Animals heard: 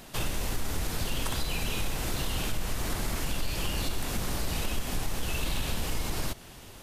Red-eyed Vireo